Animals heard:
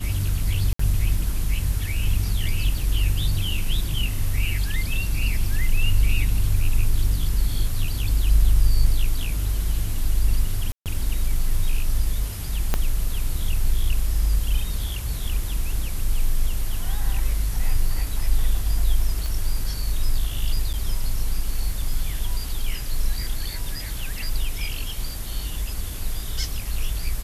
Erckel's Francolin, Eurasian Skylark, Hawaii Amakihi, Red-billed Leiothrix